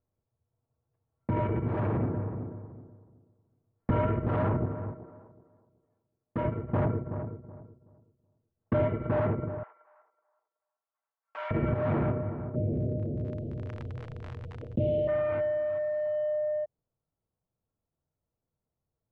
Heavy Steel Pipe 01 Trash2 Around You
The file name itself is labeled with the preset I used.
Original Clip > Trash 2.
scary, sci-fi, metal, steel-pipe, percussion, drop, industrial, clank, hit, smash, clang, metallic, metal-pipe, cinematic, sustained, horror, impact, ringing, resonance, steel, strike, ping, distortion